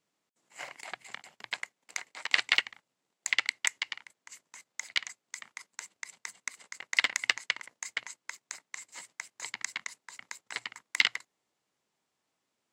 Palette Knife scraping paint from a Palette